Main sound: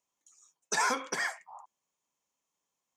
cough